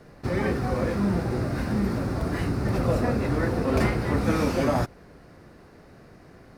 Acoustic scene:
subway